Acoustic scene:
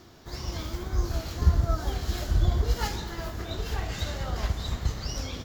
park